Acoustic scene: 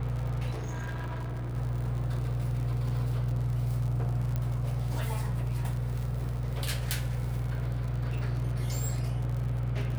elevator